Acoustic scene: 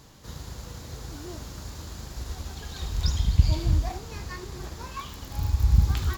park